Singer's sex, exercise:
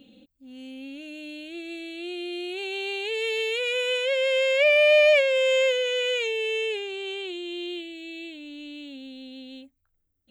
female, scales